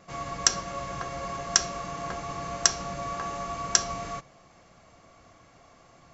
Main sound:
valve